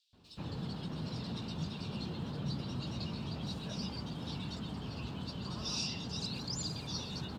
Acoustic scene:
park